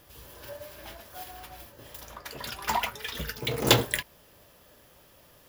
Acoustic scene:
kitchen